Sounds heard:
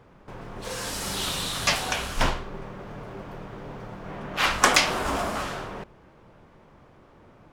sliding door, door, domestic sounds and home sounds